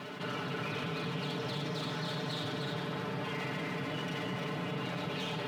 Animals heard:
Blue-headed Vireo, Hermit Thrush, Ovenbird, Red-breasted Nuthatch, Red-eyed Vireo